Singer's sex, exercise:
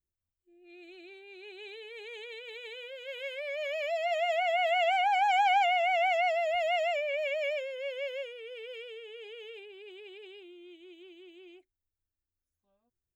female, scales